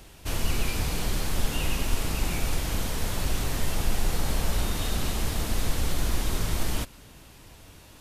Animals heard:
American Robin, Black-capped Chickadee